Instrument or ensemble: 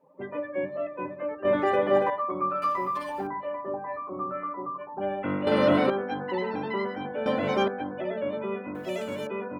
accompanied violin